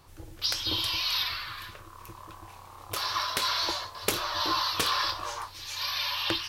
i made this with by swinging a toy lightsaber.